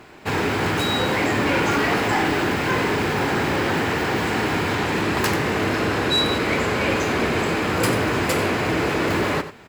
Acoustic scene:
subway station